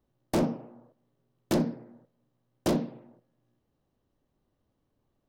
Sonido de un disparo